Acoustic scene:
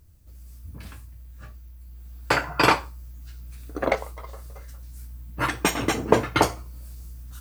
kitchen